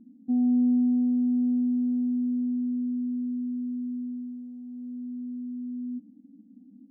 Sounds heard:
bass guitar, guitar, plucked string instrument, musical instrument, music